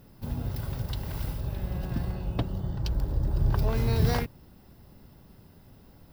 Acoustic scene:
car